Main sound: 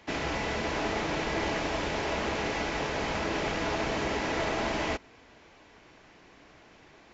fan